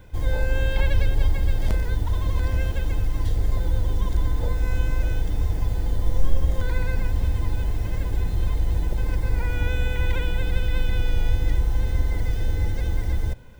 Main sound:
mosquito